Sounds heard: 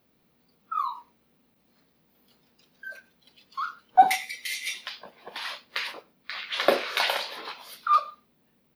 dog, domestic animals and pets, animal